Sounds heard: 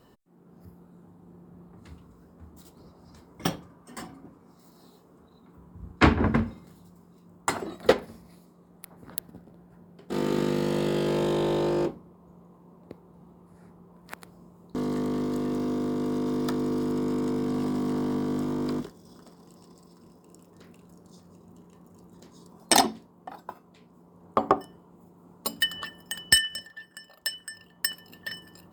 coffee machine, cutlery dishes